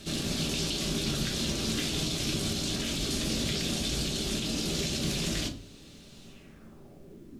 One minute of rain.
weather, raining